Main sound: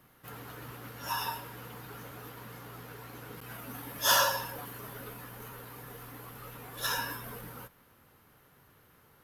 sigh